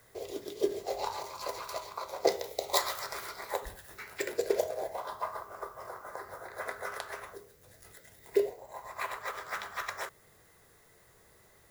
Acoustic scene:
restroom